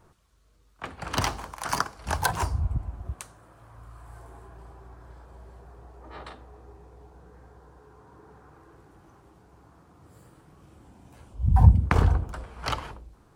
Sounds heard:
window open close